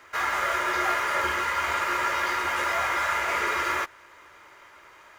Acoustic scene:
restroom